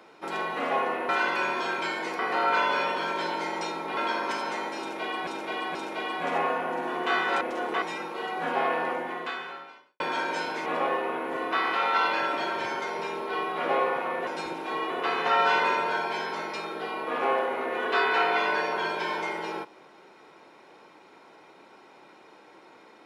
FX - campanada gorda